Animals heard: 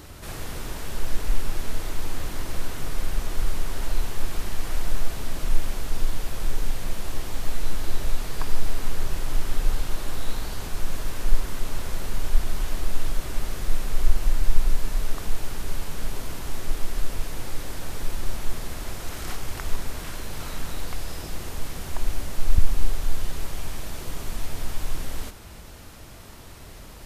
Black-throated Blue Warbler